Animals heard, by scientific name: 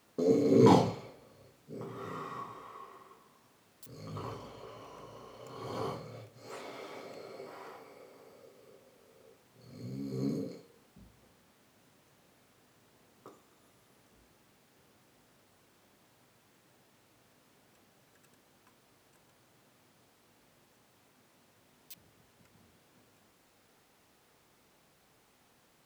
Odontura aspericauda